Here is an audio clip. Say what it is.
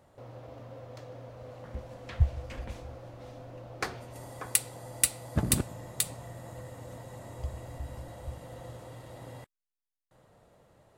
Starting Stove
Starting up my gas stove.
burner, ignition, starter